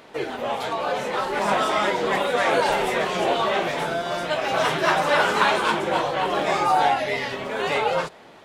Recorded using a Zoom H2 in The Prince of Wales public house in Spondon, UK on Christmas Eve 2010. Recording is loopable if required. Total length is 3.5 minutes.
pub, english, british, ambience, field-recording, loopable